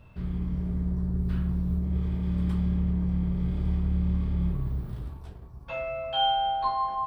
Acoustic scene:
elevator